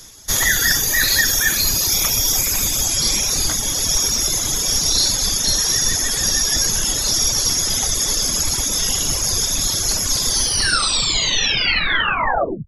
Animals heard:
Buff-throated Woodcreeper, Collared Forest-Falcon, unidentified bird